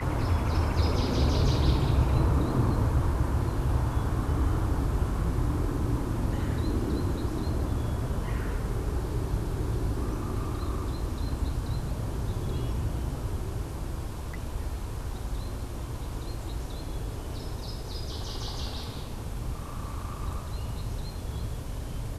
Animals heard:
American Goldfinch, Northern Waterthrush, Red-bellied Woodpecker, unidentified bird